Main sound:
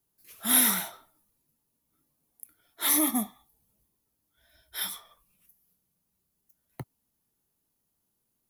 sigh